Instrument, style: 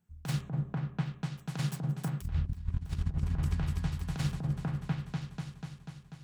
drum kit, hiphop